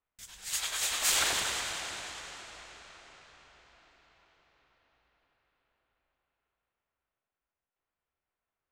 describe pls
microphone + VST plugins
sfx, sound